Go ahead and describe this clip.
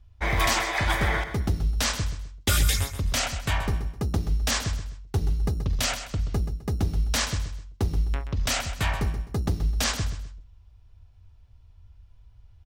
Rotten Dancer 90bpm 16 Bars
Beat loop with samples. He has not forgotten his dancing is rotten.
samples, mixes